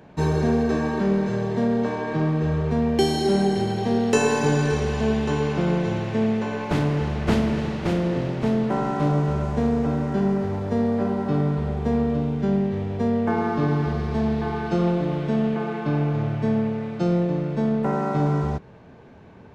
ambience bells.(Globallevel)
Synth:Ableton,Silenth1
abstract, beat, digital, effect, electronic, loop, noise, original, pop, pop-synth, soundeffect, tecno, track